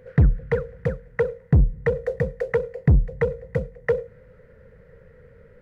abstract-electrofunkbreakbeats 089bpm-dubimal
this pack contain some electrofunk breakbeats sequenced with various drum machines, further processing in editor, tempo (labeled with the file-name) range from 70 to 178 bpm, (acidized wave files)
this is a simple dub beat
chill, delay, drum-machine, dub, loop, processed, reggae